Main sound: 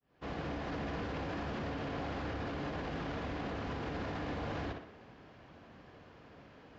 fan